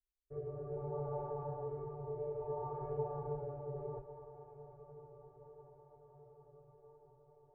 multisampled Reese made with Massive+Cyanphase Vdist+various other stuff